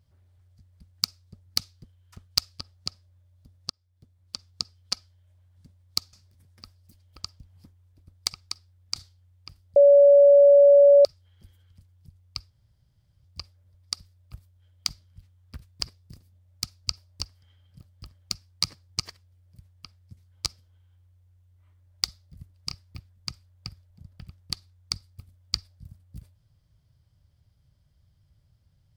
Tapping mini-mag flashlight on palm and fingers
Tapping a mini-mag flashlight into my palm and fingers
Tapping, hand, palm